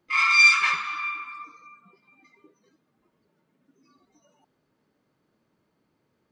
Gnashing of metal
sound from downtown of the Kyiv, Ukraine
foley, grinding, INDUSTRIAL